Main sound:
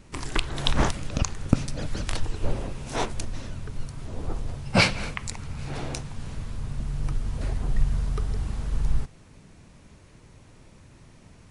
dog bark